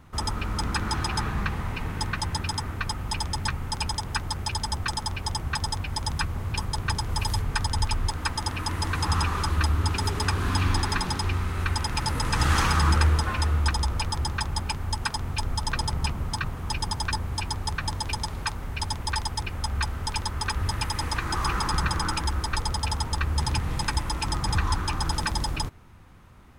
110819- windows vista crashed
19.08.2011: twentieth day of ethnographic research about truck drivers culture. Hamburg in Germany. Sound of crashed windows vista, blinker, passing by cars. Waiting for unload.
ambience, blinker, field-recording, windows-vista, truck-cab, polish, voice, truck